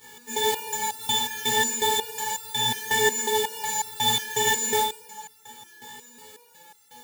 independent pink noise ringa
Independent channel stereo pink noise created with Cool Edit 96. FFT filter effect applied leaving only 220k, 440k, etc.
filter, noise, pink, stereo